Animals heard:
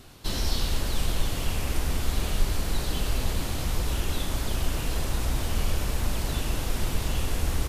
Blue-headed Vireo, Ovenbird, Pine Warbler, Red-eyed Vireo